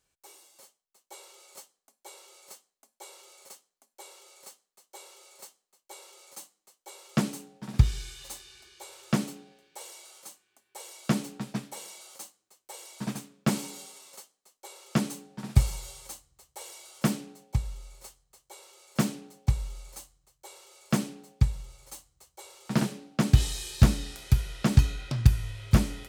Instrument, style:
drum kit, jazz